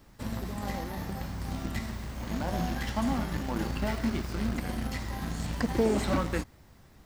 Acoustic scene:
restaurant